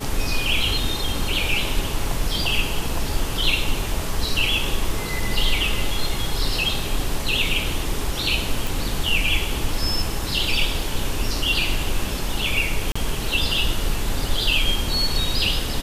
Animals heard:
Hermit Thrush, Red-eyed Vireo